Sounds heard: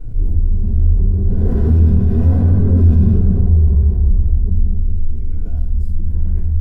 engine, car, motor vehicle (road), vehicle